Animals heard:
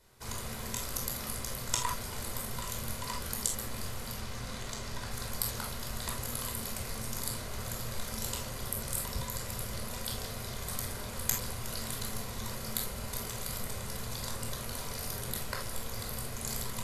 Wood Duck